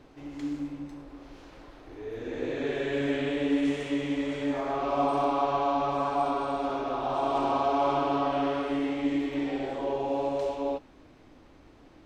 Recorded in Osaka Shitennoji Temple, 19.07.2013. Responsory prayer buddhist singing, punctuated by light strokes on a tibetan singing bol. Recorded with internal mics of Sony PCM-M10.